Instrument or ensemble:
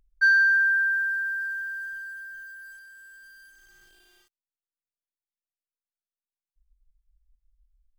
glockenspiel